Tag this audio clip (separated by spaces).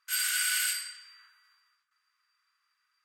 hinge squeak door